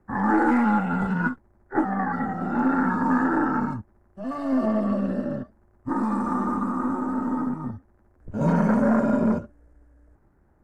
scrapped troll sounds
Old troll noises that were scrapped in later versions of Mortila (Hexen mod)
growl, troll, creature, beast, monster, roar